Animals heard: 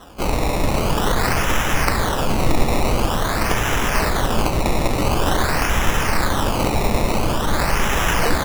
Blackburnian Warbler, Red-eyed Vireo, Scarlet Tanager